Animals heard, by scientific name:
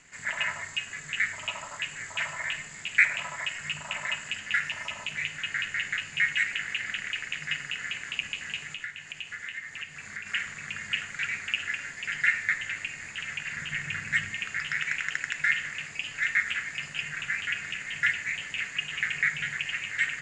Boana bischoffi, Boana prasina, Sphaenorhynchus surdus